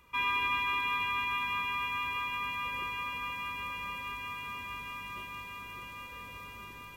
Antique table clock (probably early 20th century) chiming one time.
time, antique, hour, pendulum, chimes, clock, o, one